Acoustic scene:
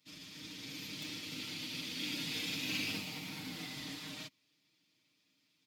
residential area